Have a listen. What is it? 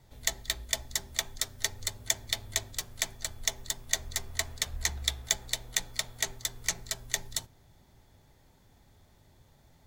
oven turn on beep
beeping sound from an old oven
oven, beeping, turn-on